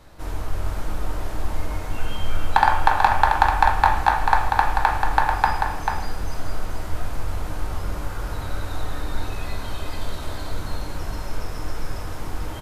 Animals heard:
American Crow, Hermit Thrush, Winter Wren, Yellow-bellied Sapsucker